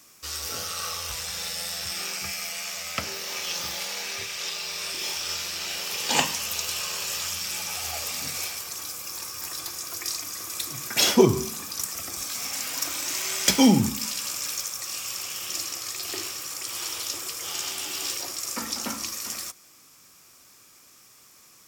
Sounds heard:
running water